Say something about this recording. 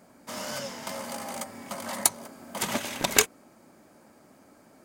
DVW500 unthreading tape into the cassette, ejecting cassette.
The end sounds a bit rough as the mics were pushed out of the enclosure by the ejecting cassette... :-)
This sample is part of a set featuring the interior of a Sony DVW500 digital video tape recorder with a tape loaded and performing various playback operations.
Recorded with a pair of Soundman OKMII mics inserted into the unit via the cassette-slot.